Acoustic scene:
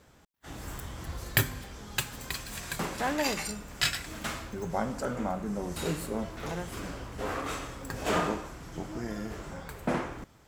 restaurant